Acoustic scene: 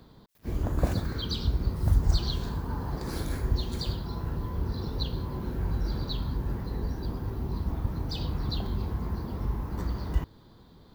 park